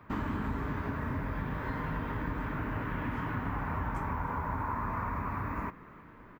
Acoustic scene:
street